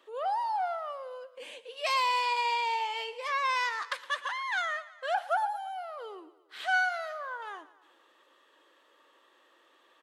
AS055237 yeah
voice of user AS055237
elate, encourage, exhilarate, female, hearten, human, incite, uplift, vocal, voice, woman, wordless, yeah